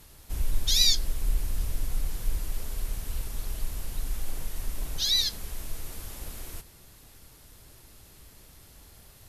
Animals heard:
Hawaii Amakihi